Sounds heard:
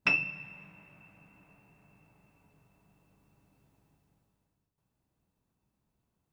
piano, keyboard (musical), musical instrument, music